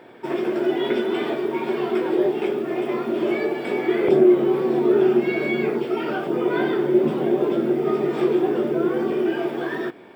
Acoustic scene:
park